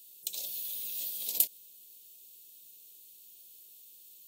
Disc drive close
DVD drive closing with a disc inserted.
cd, disc